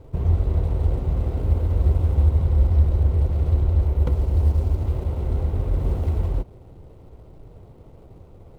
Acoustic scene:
car